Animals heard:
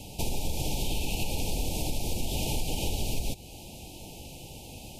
American Crow, Red-eyed Vireo